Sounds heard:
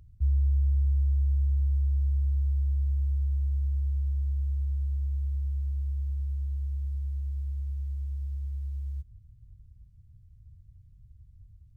piano, keyboard (musical), musical instrument, music